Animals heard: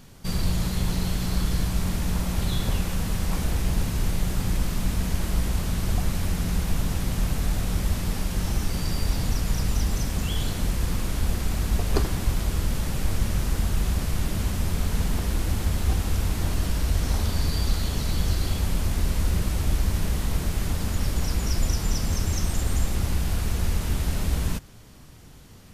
Black-throated Green Warbler, Blackburnian Warbler, Blue-headed Vireo, Ovenbird